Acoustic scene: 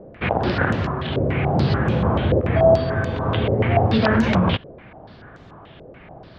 bus